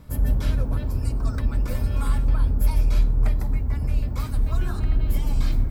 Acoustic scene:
car